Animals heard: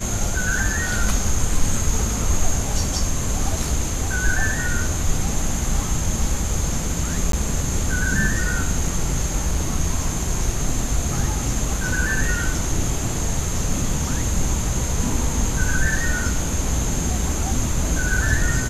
Long-tailed Manakin, Rufous-capped Warbler